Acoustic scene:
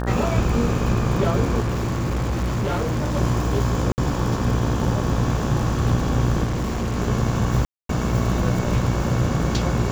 subway